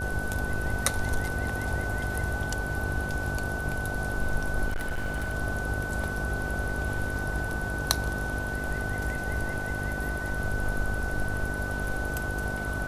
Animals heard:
White-breasted Nuthatch